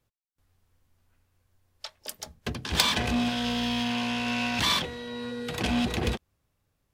Color 440 sounds NR norm
Epson Stylus Color 440 printer powered on for the first time after nearly 3 years in storage.
I found the original recording from 2013 to be lacking in quality, so I decided to record a new one.
Recorded with Samson Go Mic
buzz, mechanical, motor, hum, machine, booting-up, operation, printer, power, machinery